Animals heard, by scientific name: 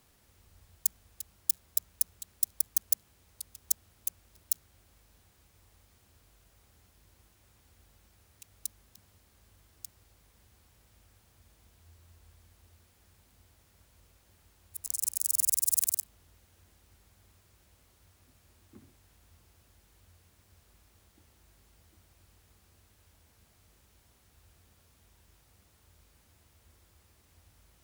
Omocestus viridulus